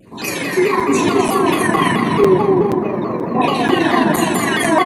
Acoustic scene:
car